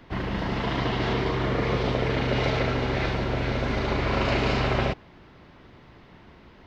POLICE COPTER L - R BIRDIES IN BG
The same Eurocopter police helicopter going from left to right. There are some birds in the background, and a bit of traffic background.
helicopter, overhead, police